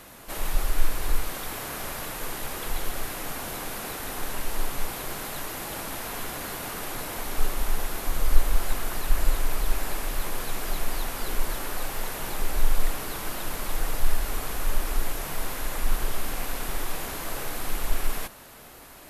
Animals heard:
American Pipit